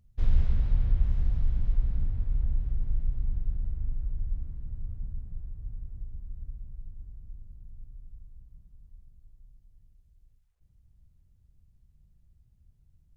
double-explosion bright & dark
An bright explosion followed by a deep, reverberating impact.
Made using my other sounds:
additive, bang, echo, enormous, explode, explosion, foley, gigantic, hit, huge, impact, request, sfx, sound, unearthly